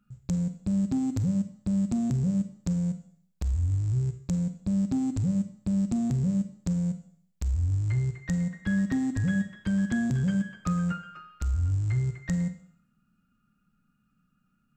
dramatic and minimalist theme with psychadelic salsa piano and some kind of sub dub bass
You can use the full version, just a piece of it or mix it up with 8 bar loopable chunks.
circus, danger, drama, dramatic, game, loopable, phantom, piano, retro, salsa, theme, video